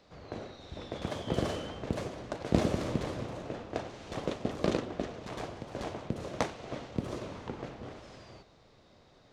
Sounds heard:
fireworks, explosion